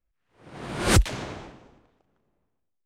whoosh into hit 003
Designed whoosh into impact